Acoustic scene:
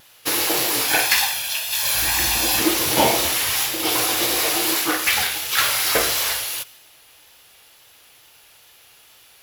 restroom